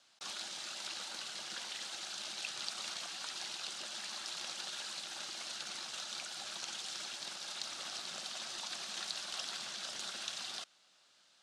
Small stream, fast rippling water in the woods summertime